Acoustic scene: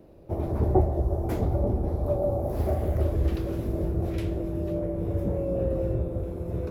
bus